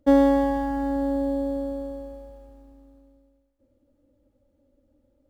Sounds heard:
acoustic guitar, guitar, plucked string instrument, musical instrument, music